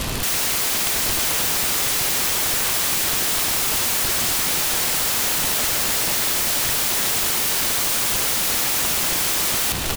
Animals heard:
Black-throated Green Warbler, Ovenbird, Red-eyed Vireo